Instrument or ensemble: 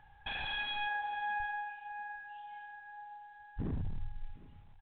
harpsichord